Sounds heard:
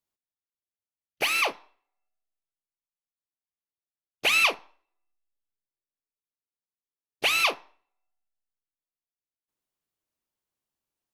drill, power tool, tools